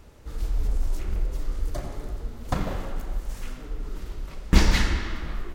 Fight club trainings OMNI 27.02.16
OMNI recording made with Roland R-26 built-in mics in fight-club gym during training.